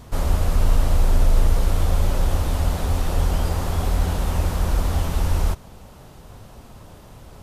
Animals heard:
Purple Finch, Red-eyed Vireo